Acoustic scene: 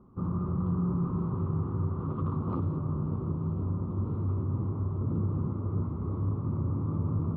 bus